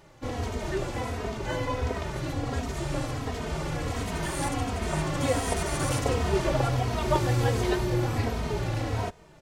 recorded somewhere in marais, paris.
motorbike, people, road, street